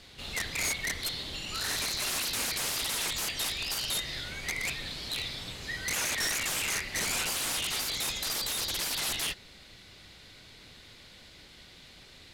The recorded souns are a choir of birds in spring dawn - in ours garden about 4,30 hours.
bird, chor, dawn